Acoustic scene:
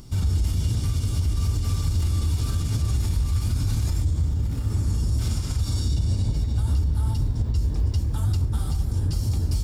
car